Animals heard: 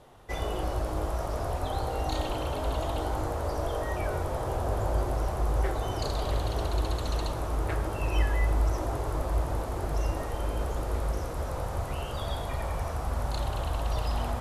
Belted Kingfisher, Eastern Kingbird, Wood Thrush